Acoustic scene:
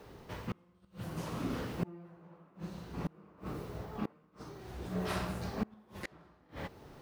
cafe